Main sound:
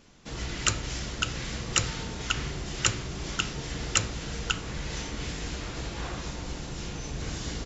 valve